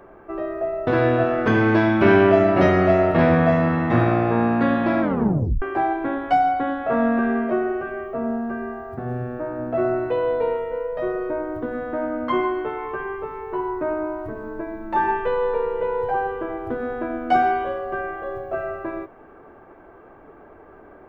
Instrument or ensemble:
solo piano